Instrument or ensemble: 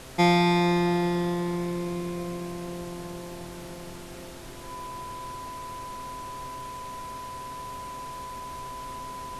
harpsichord